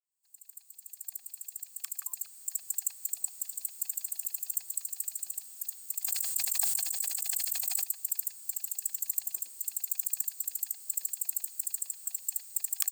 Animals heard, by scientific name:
Decticus albifrons